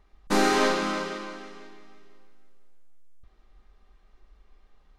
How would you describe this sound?
music game, dun 2
Music created in Garage Band for games. A dun-like sound, useful for star ranks (1, 2, 3, 4, 5!)
dun, game, game-music, music, music-game, score